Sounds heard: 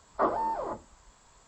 printer, engine, mechanisms